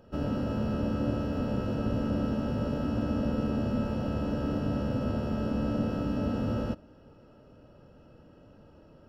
airplane-interior-volo-inflight medium
this bank contains some cabin recordings by a contact mic placed in different locations.
recorded by a DY piezo mic+ Zoom H2m